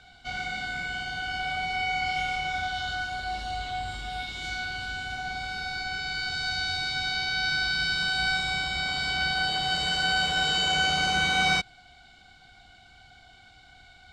Warsawa vintage Car (1955) pass by with siren CsG
field-recording, vintage, warsawa, passby, traffic, police, siren